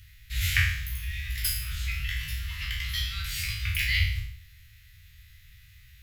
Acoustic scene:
crowded indoor